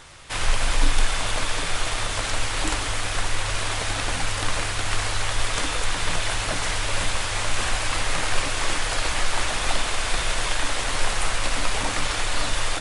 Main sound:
rain